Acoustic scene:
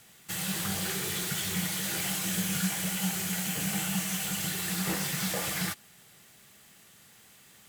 restroom